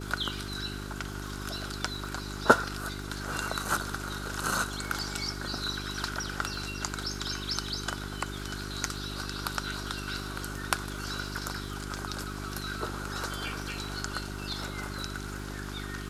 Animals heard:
Apapane, Hawaii Amakihi, Iiwi